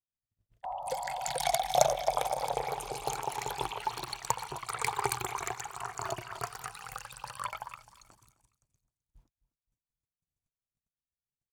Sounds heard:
fill (with liquid), trickle and dribble, liquid, pour